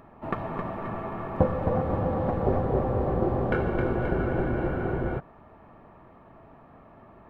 Horror CookieMonster count4
A whole ton of reverb and delay on some found-sound recordings.